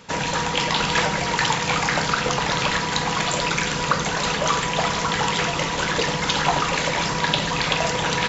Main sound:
pump